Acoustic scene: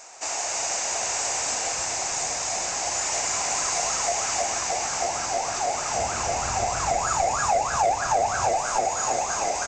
street